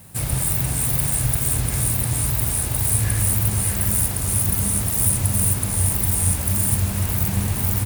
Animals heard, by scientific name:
Chorthippus mollis